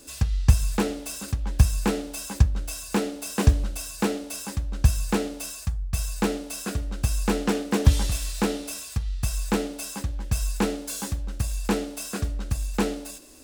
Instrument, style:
drum kit, jazz